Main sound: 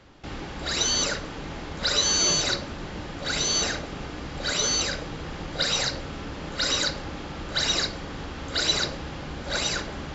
slide rail